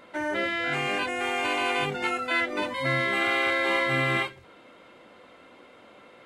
This is a very old and particular music instrument named"organillo" playing a Foxtrot tune.